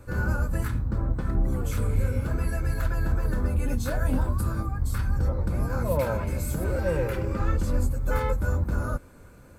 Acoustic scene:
car